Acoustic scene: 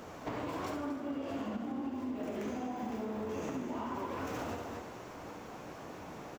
subway station